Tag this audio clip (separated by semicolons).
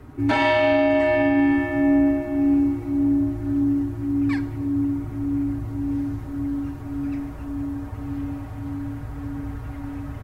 bell; birds; church; field-recording; Sint-Kruis-Winkel; Gent; graveyard; ambiance